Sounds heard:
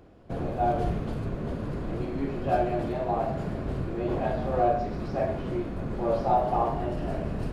subway and metro and underground, rail transport, vehicle